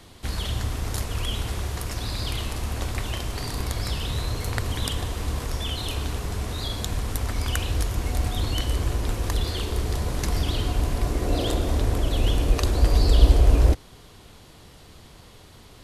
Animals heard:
Eastern Wood-Pewee, Red-eyed Vireo